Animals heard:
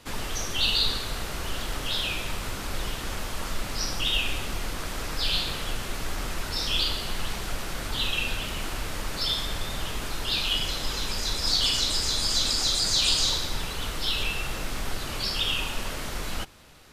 Ovenbird, Red-eyed Vireo